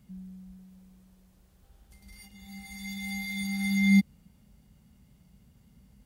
Vibraphone Bow F-F
Up close recording of me bowing a vibraphone up the chromatic scale from F to F, accordingly. I used a Zoom H4n along each of the bars. If you want higher pitches, check out 'Crotales Bow C-C' in the pack.
Bar, Bell, Bow, Bowing, Chromatic, Creepy, High, Horror, Instrument, Musical, Notes, Percussion, Pitch, Scale, Scary, Screech, SFX, Suspense, Vibe, Vibraphone